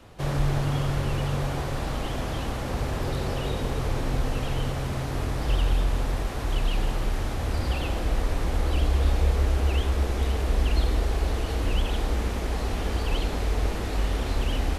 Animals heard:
Red-eyed Vireo